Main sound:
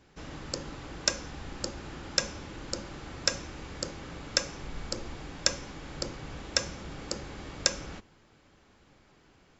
valve